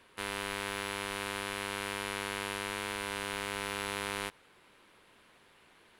buzzes and noises 17.03.2016
Recording made on 17.03.2016 in Leszno by Darek Kaźmierczak as a part of the field exercise during audioreportage workhop conduced by Wanda Wasilewska from Polskie Radio Merkury. Workshop organized by the Department of Ethnology and Cultural Anthropology at AMU in Poznań (Moving Modernizations project founded by NCN). Recording consist of buzzes and noises of power supplies, sockets, cables hiddend in walls.